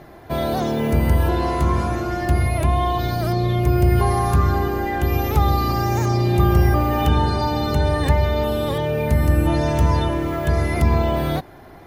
The Nightwalker
This one fades to silence at the end but you can still cut it and make it loopable.
For "derivatives" (in which we've used other people's sounds) find the links to check the original author's license.
epic, energy, Journey, motivational, uplifting, mystery, Challenge, Dynamic, travel, Quest, film, Pursuit, pounding, dramatic, game, adventure, bgm, Heroic, Powerful, action, Cinematic, suspense, Thrilling, fighting, battle, combat, boss